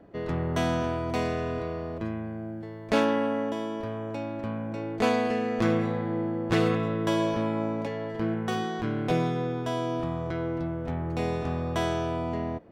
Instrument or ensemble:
acoustic guitar